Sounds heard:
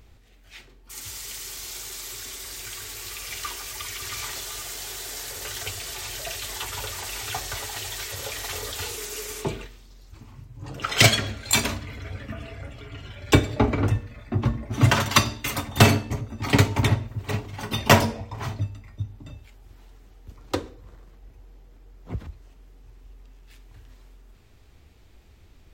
cutlery dishes, light switch, running water